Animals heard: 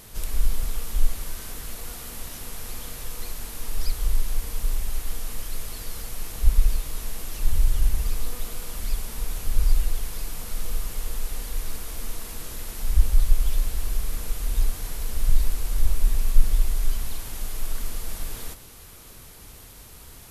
Hawaii Amakihi